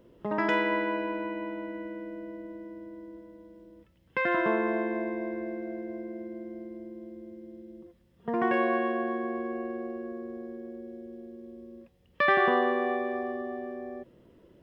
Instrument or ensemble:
electric guitar